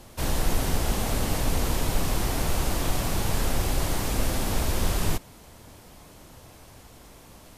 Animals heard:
Hermit Thrush